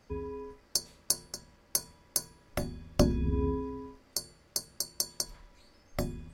METAL CANDLE HOLDER RHYTHM 2 bars
A Metal Candle Holder that I played a 2 bar rhythm in 4/4 on.